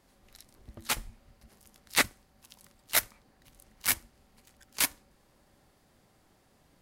This is one of the sounds producted by our class with objects of everyday life.